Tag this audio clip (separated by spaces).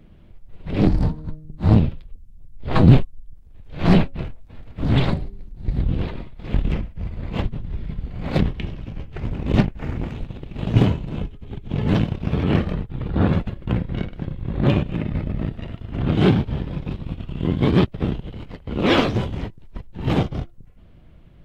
contact-mic guitar noise scrape